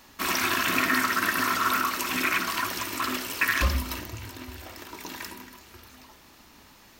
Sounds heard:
toilet flush, domestic sounds and home sounds